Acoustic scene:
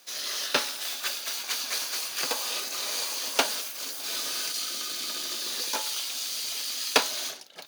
kitchen